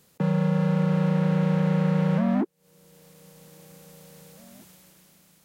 analog tape test tone from cassette 1995
While going though old tapes, I found this little gem. Very interesting test tone on tape.